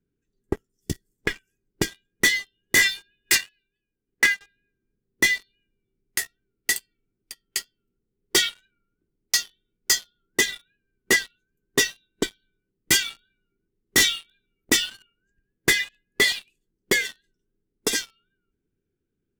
me hitting a metal compressed air can. it makes some nice pitch shifting reverberations when tapped. this was recorded at my desk
compressed, spray, warping, hit, impact, metallic, can, foley, metal